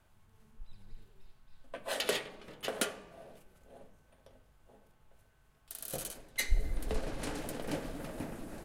Unlocking Large Metal Door
Large metal door being opened in theatre.
chains, clang, door, effects, hit, large, metal, metallic, ominous, opening, sfx, steel, ting